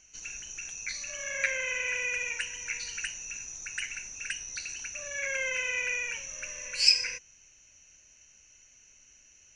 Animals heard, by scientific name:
Dendropsophus minutus, Dendropsophus nanus, Leptodactylus podicipinus, Physalaemus albonotatus